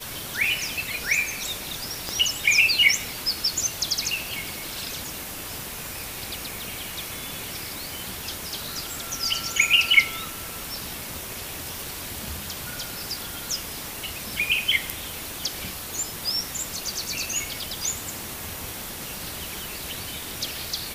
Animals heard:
Common Bulbul, Slate-colored Boubou